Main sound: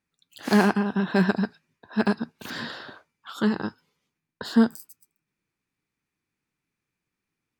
laughter